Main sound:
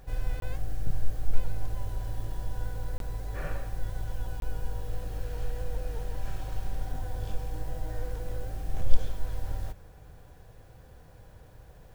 mosquito